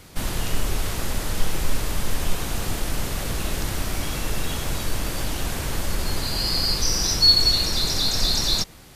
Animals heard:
Black-throated Green Warbler, Hermit Thrush, Ovenbird, Red-eyed Vireo, Yellow-rumped Warbler